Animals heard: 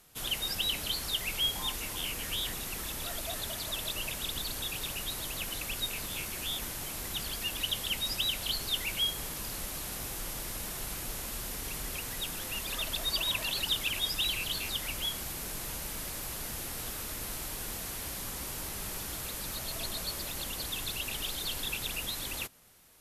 House Finch, Wild Turkey